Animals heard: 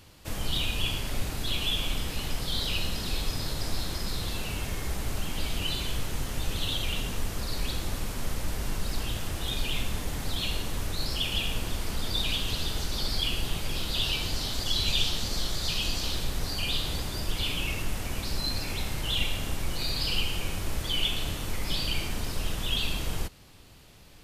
Ovenbird, Red-eyed Vireo